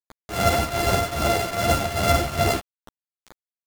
Wind Arctic Storm Breeze-009
Winter is coming and so i created some cold winterbreeze sounds. It's getting cold in here!
Arctic, Breeze, Storm, Wind, Windy